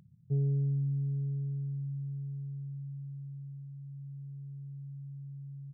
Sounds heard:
bass guitar, guitar, plucked string instrument, musical instrument, music